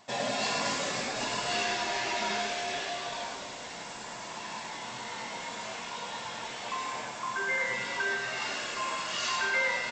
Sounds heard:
phone ringing, vacuum cleaner